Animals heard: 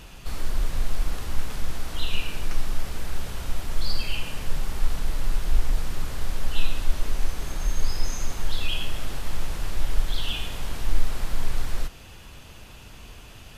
Black-throated Green Warbler, Eastern Wood pewee, Red-eyed Vireo